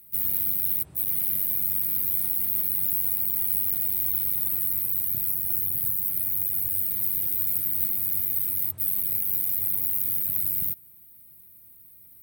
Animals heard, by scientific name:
Roeseliana roeselii